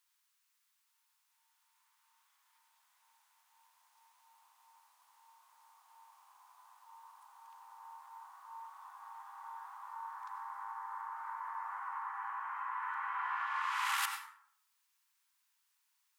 Dark Piano Tension
Reversed recording of hitting the low piano keys.
Dark horror scene or flashback building up to a particular moment before release.
Recorded stereo with a Zoom H4n.
approach, aptmosphere, build-up, buildup, cinematic, creepy, dark, daunting, drama, eerie, fear, flashback, hit, horror, murder, piano, reverse, reversed, scary, shock, stab, suspense, tension